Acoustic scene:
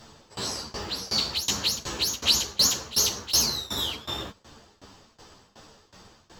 park